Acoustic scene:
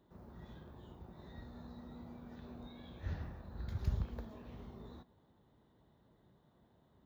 residential area